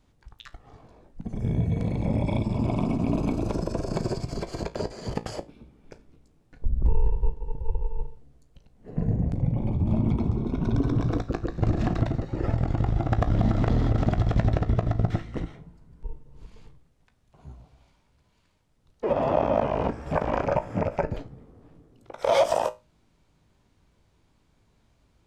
Large monster breathing, growls and screeches
Noises I made with my mouth into a Superflux PRO-268A and then heavily processed using compression, multitracking and messing around with formants and pitch.
The first 30 seconds or so are breathing noises, the final minute or so is screeches, the middle is growling.
At some point in the future I'll cut these files up into smaller pieces and remove irrelevant parts.
beast, breathing, creature, demon, growl, monster, processed, roar, screech, vocal